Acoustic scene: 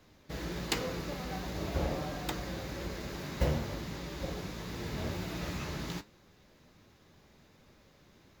cafe